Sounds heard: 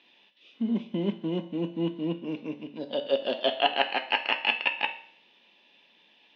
laughter, human voice